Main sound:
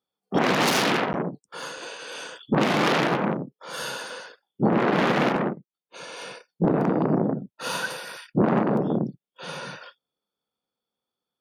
sigh